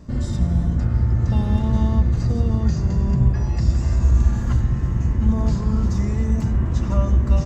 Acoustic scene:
car